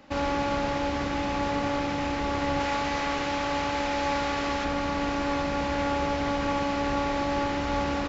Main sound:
fan